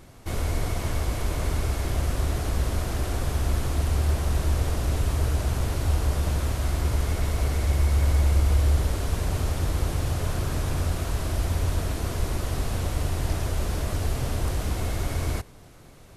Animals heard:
White-breasted Nuthatch